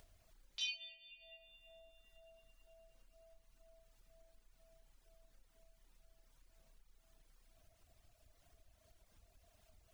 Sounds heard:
bell